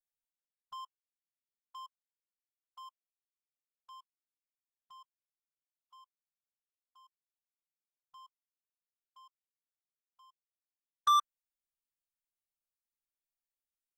flat lining beeps
Hello I am an all around artist currently going to school for my Master's in Art Education. This is the first sound that I have created to represent the sounds of the heart monitor I was on due to seizures. Hope you like it.